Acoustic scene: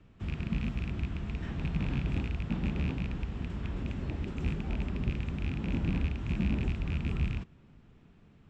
subway